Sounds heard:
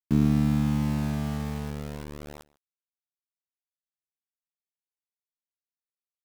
bass guitar, guitar, plucked string instrument, musical instrument, music